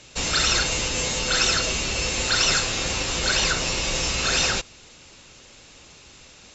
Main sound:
slide rail